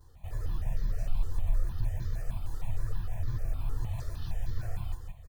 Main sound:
mosquito